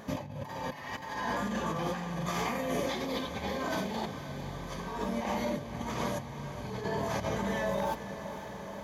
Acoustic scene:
cafe